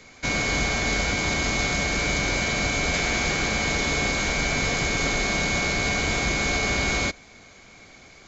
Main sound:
pump